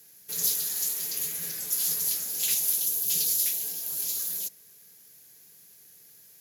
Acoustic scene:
restroom